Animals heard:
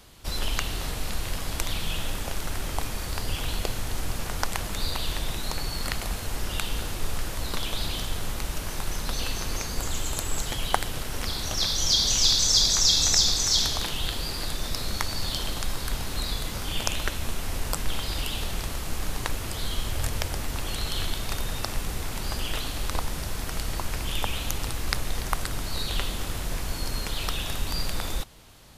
Black-capped Chickadee, Blackburnian Warbler, Eastern Wood pewee, Ovenbird, Red-eyed Vireo